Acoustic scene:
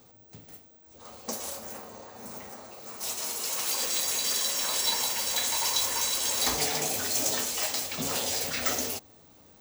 kitchen